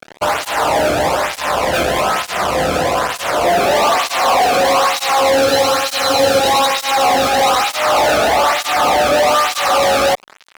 2014/11/24 - Cairo, Egypt
Ibn Tulun mosque. 5pm. Muezzin calls from mosques all over, in the Islamic Cairo.
Recorded from the minaret of Ibn Tulun mosque.
Beginning missing.
ORTF Couple with windscreen
Cairo, Call, Egypt, Islam, Islamic-Cairo, Mosque, Muezzin